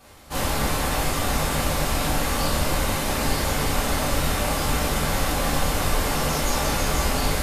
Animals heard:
Dusky Flycatcher, Wilson's Warbler